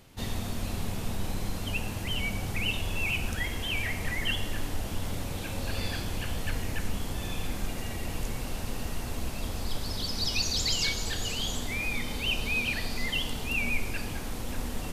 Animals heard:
American Robin, Black-and-white Warbler, Black-throated Blue Warbler, Blue Jay, Chestnut-sided Warbler, Eastern Wood pewee, Rose-breasted Grosbeak, Wood Thrush